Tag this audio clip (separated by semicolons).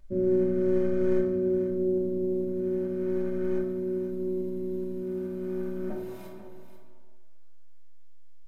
Looping; Drums; Ambiance; Loop; commercial; Cinematic; atmosphere; Piano; Ambient; Ambience; Sound-Design